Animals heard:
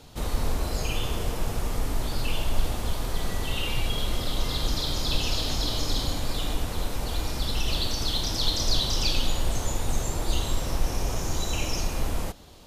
Blackburnian Warbler, Hermit Thrush, Northern Parula, Ovenbird, Red-eyed Vireo